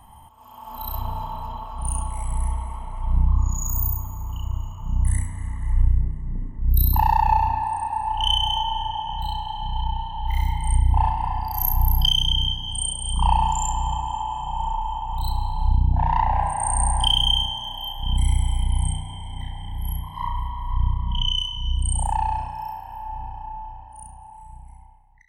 Ambience Dark Drone
an intriguing soundscape out of my synth experiments maybe useful for cinematic purpose.
Movie, Ambient, suspense, background, Atmosphere, moog, Monster, Scary, abstract, Ambiance, Alien, Creepy, Crime, synth, Cinematic, thrill, score, Drone, Film, dark